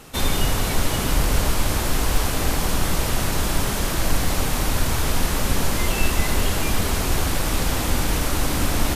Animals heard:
Hermit Thrush